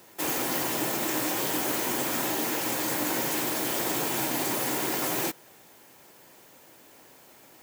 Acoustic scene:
kitchen